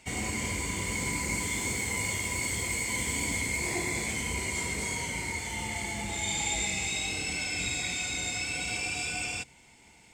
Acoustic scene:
subway station